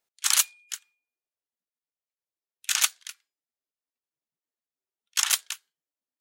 GUNMech M1 GARAND SLIDE PULL BACK MP
Field recording of an M1 Garand slide being pulled back. This sound was recorded at On Target in Kalamazoo, MI.
grand, gun, wwii, mechanism, slide